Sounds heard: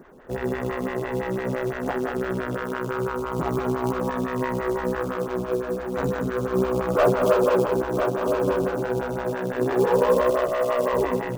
musical instrument, music